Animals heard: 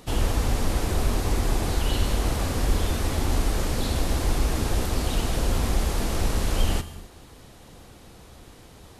Red-eyed Vireo